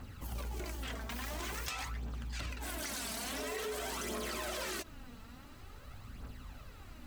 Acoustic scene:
kitchen